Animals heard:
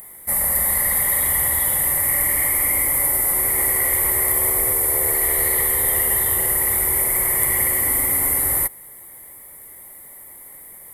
Veery